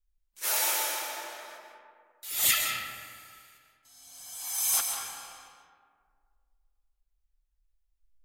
Nice Swoosh
no credit or mention needed. Great for movement or transitions!